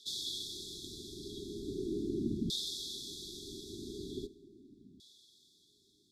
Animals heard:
Red-eyed Vireo